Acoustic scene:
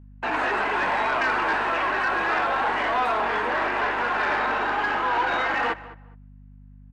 subway station